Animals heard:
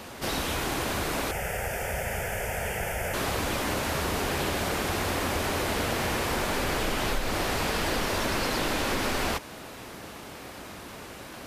Black-throated Blue Warbler